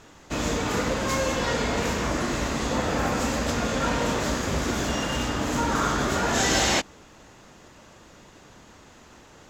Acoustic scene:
subway station